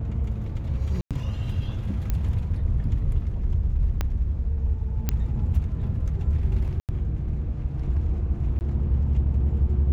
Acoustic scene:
car